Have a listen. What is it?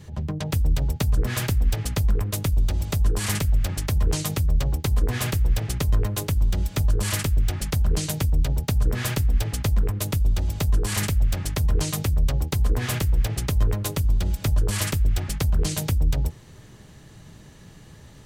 running music
music, free, song